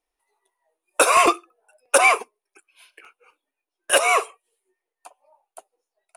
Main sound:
cough